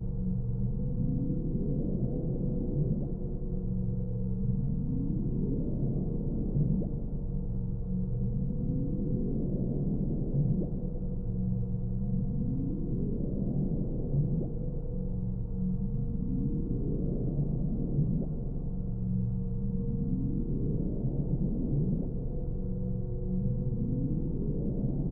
Kaiju Lab Interior Ambience #1
Laboratory/Control Room ambiance reminiscent of 1960s science fiction films. Created with Reaktor 5.8
Laboratory, Ambient, Kaiju, Sci-Fi